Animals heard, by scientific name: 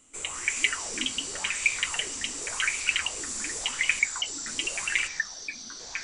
Leptodactylus latrans, Sphaenorhynchus surdus